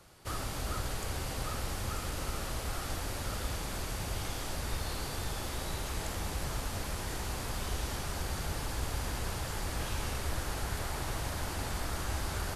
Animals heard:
American Crow